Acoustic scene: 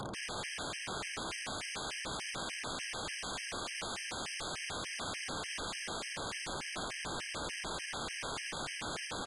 subway